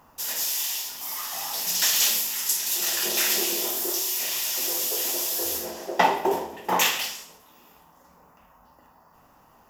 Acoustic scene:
restroom